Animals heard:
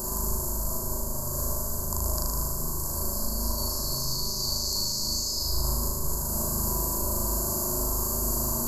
Ovenbird